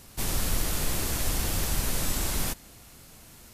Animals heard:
Golden-crowned Kinglet